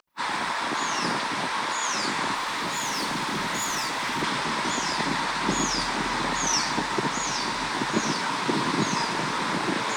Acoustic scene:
park